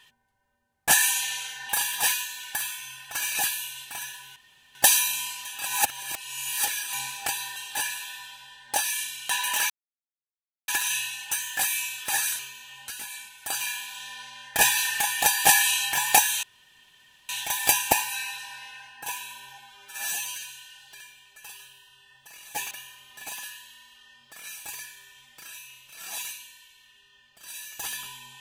Japan Asian Hand Cymbals Improv
A pair of small hand cymbals, from the instrument collection of my friend in Kashiwa, Japan. Improvising, hopefully good to chop and loop.
Recorded with Zoom H2n in MS-Stereo.
rhythmic, metal, handcymbals, traditional, percussive, ethnic, acoustic, percussion, groovy, Japanese, drum, hand-cymbals, scraping, scrape, rhythms, cymbals, iron, improv, Asian, China, improvised, Chinese, metallic, jam, rhythm, matsuri, drums, Japan, steel, cymbal